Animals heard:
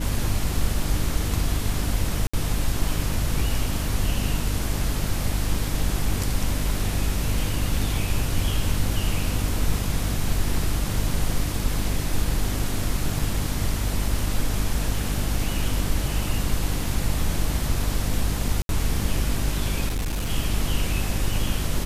Scarlet Tanager